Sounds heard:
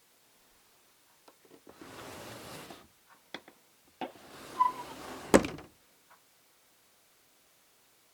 drawer open or close, domestic sounds and home sounds